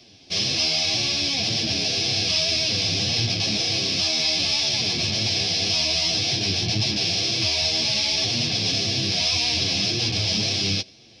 THESE LOOPS ARE 140 BPM AND MAY NEED TO BE SHAVED AT THE BEGINING AND END OF EACH LOOP I LEFT A LITTLE THERE SO YOU CAN ADJUST TO A SLIGHTLY DIFFERENT BPM SOME OF THEM ARE 2 PART LOOPS MEANT TO BE PLAYED SIDE BY SIDE, THEY ARE MONO SO U NEED TO CREATE DUAL CHANNEL FOR STEREO AND TO HAVE BETTER SEPERATION I SUGGEST OFFSET 1/64 HAVE FUN PEACE THE REVEREND
rythum, groove, heavy, rythem, hardcore, metal, loops, rock, guitar, thrash